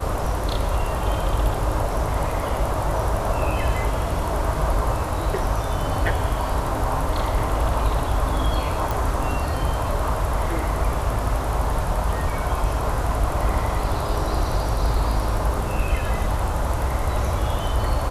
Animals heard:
Belted Kingfisher, Common Yellowthroat, Wood Thrush